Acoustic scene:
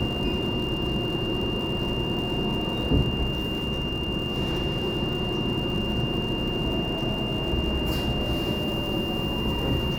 subway